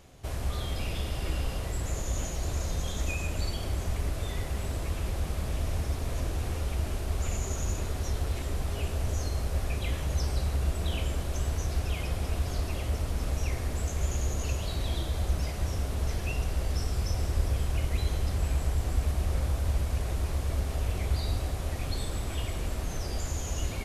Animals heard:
Black-capped Chickadee, Gray Catbird